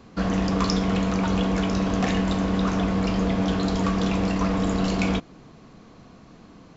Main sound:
pump